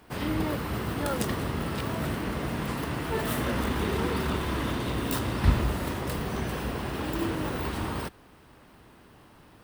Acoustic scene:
residential area